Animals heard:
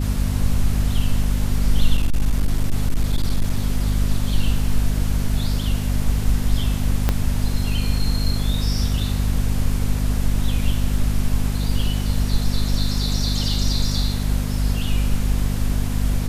Black-throated Green Warbler, Ovenbird, Red-eyed Vireo